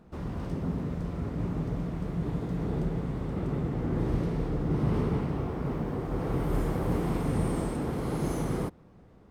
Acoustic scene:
subway